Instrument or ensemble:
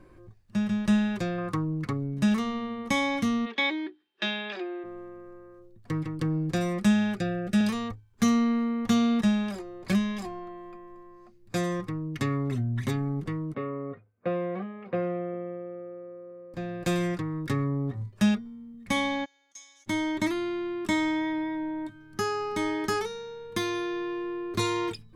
acoustic guitar